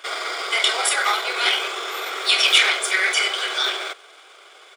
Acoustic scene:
subway